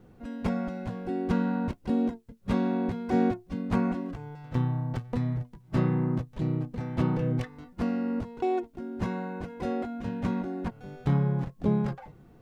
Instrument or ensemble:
acoustic guitar